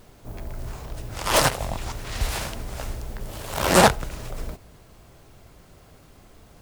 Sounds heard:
zipper (clothing), domestic sounds and home sounds